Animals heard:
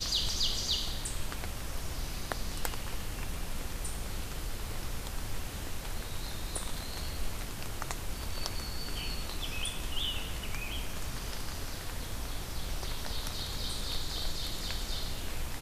Black-throated Blue Warbler, Black-throated Green Warbler, Ovenbird, Scarlet Tanager